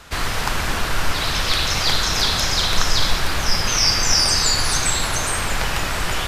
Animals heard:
Blackburnian Warbler, Louisiana Waterthrush, Ovenbird